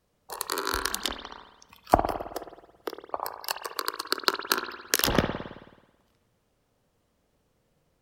opening closing jewelry ring box eyeglass case
I opened and closed a creaky eyeglass case to approximate a ring box... the actual ring box I found was too quiet & not creaky enough. (I did also uploaded the quieter ring box.) This one is bold & loud!